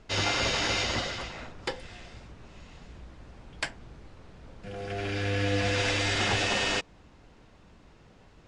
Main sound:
washing machine